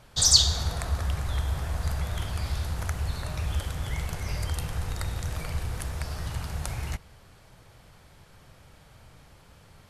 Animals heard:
Gray Catbird, Ovenbird